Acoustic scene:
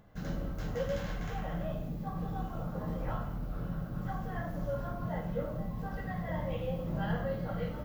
elevator